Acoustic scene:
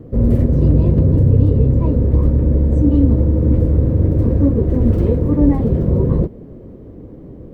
bus